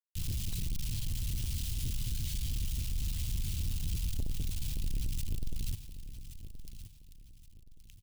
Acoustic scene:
park